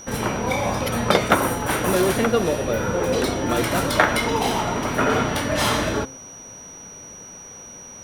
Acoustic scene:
crowded indoor